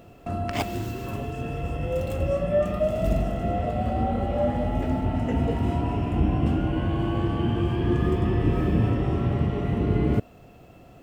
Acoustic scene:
subway